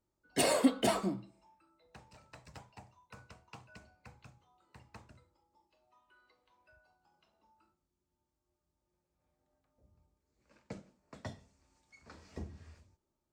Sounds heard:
keyboard typing, phone ringing